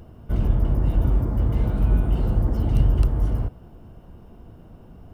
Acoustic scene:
car